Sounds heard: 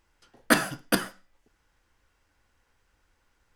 cough, respiratory sounds